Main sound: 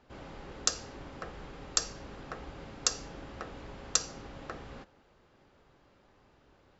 valve